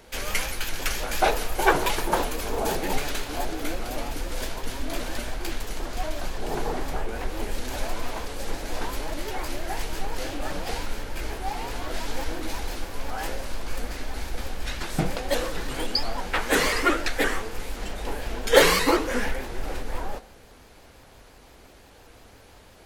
restaurant airport
people, restaurant, talking